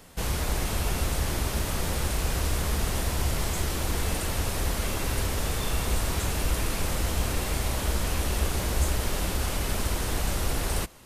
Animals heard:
Red-breasted Nuthatch